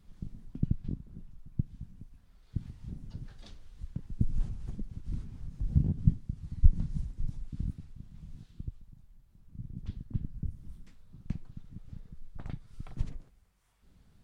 bath FX
recording of bath running with water being splashed then draining away recorded with SM58
drain, running-tap